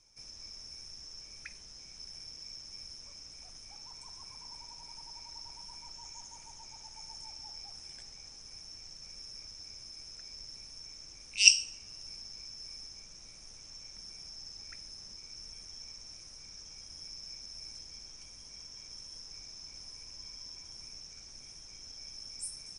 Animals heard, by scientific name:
Dendropsophus minutus, Leptodactylus podicipinus